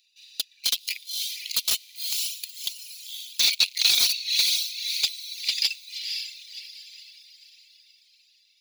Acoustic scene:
kitchen